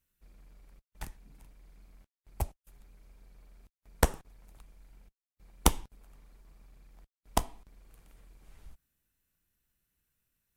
Lemon Catch
bar, Catch, Lemon